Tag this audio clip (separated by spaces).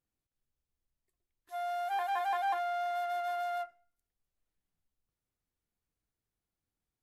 band flute music musical-instrument musician note orchestra practise sample slight-vibrato trill woodwind